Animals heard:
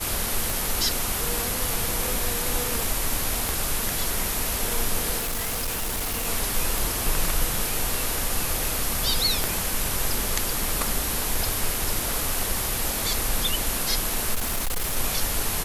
Hawaii Amakihi, Red-billed Leiothrix